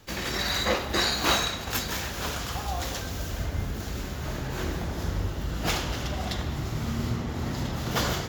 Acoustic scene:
residential area